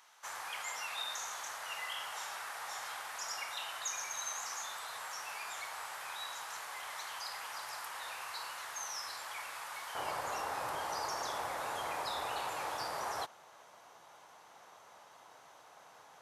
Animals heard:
Gray Catbird